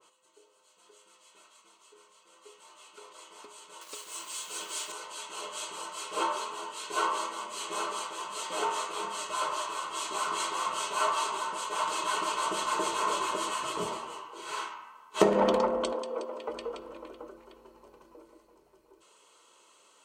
contact mic on satellite dish04
Contact mic on a satellite dish in my backyard. Rubbing the dish and then plucking the edge with my finger.